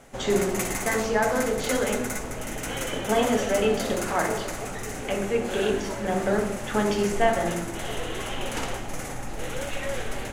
A few minutes at the boarding hall of Lima´s Jorge Chavez International Airport. Recorded with a Tascam DR 7.